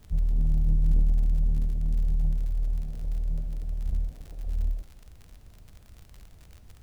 cymbal lo06
A few very strange tracks, from a down-pitched cymbal.
ambience, cymbal, horror, low, noise, processed, scream